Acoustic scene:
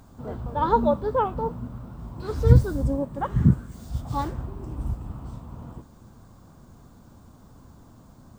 park